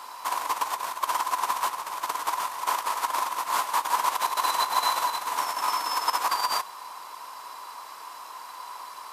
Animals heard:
White-throated Sparrow